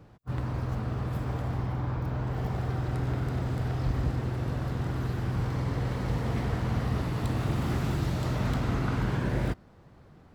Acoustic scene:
street